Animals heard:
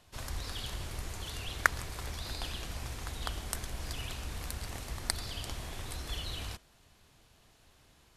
Eastern Wood-Pewee, Red-eyed Vireo